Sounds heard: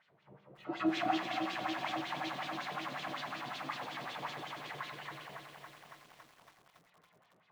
toilet flushing